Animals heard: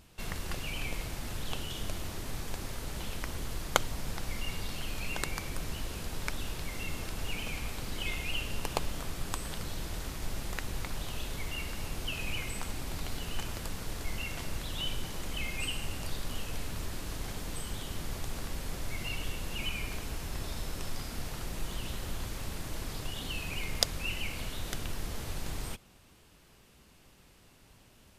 American Robin, Black-throated Green Warbler, Red-eyed Vireo